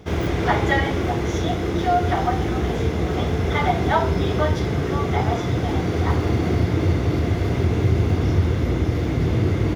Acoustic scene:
subway